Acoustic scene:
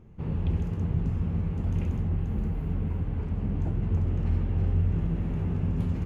bus